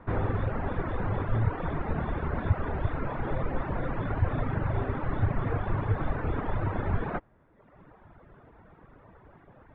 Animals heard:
Chestnut-capped Brushfinch